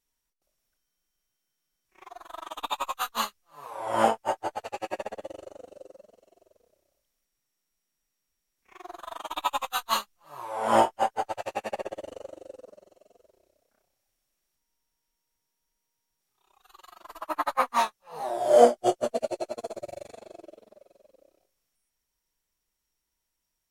crazy seal pass<CsG>
granular passby. Created using Alchemy synth
scifi, effect, sounddesign, sound-design, whoosh, sci-fi, digital